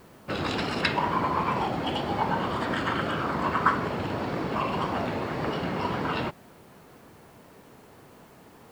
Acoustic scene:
restroom